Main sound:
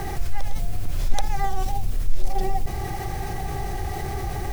mosquito